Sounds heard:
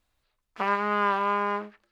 trumpet, brass instrument, musical instrument, music